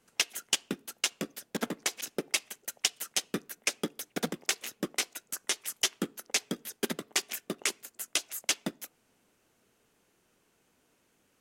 Fastbeat style, or whatever you want to call it. A beatboxing beat - all done with my vocals, no processing.
vocals, Percussion, shotgun, beatboxing, beat, beats, percussive-hit, drums, detroit, drum, hip-hop, fast, male, stereo